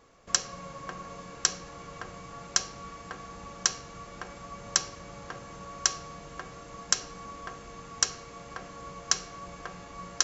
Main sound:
valve